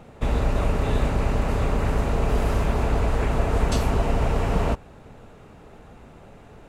URBAN BUS BARCELONA BETWEEN MOTOR AND REAR DOORS
Urban Bus of Barcelona rec. back side between motor and doors
ZOOM H6 ms mic
Barcelona, bus, interior, public, TMB, transport, transportation